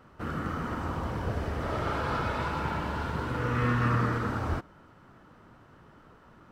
highway to hell on mushrooms on a bridge